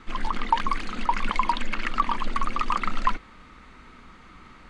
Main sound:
stream or river